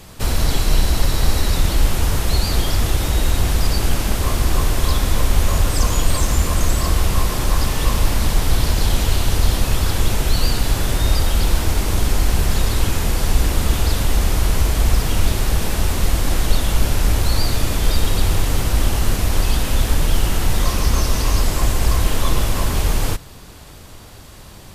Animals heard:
Blackburnian Warbler, Common Raven, Eastern Wood pewee, Northern Parula, Pine Warbler, Red-eyed Vireo